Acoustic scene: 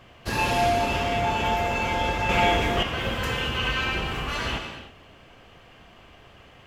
subway station